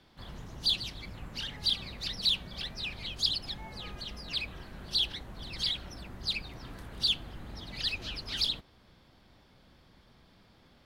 Birds in a park
birdsong, forest, ambience, park, spring, ambient, birds, nature, outside, field-recording, bird